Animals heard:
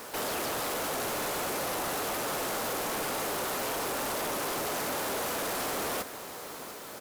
White-crowned Sparrow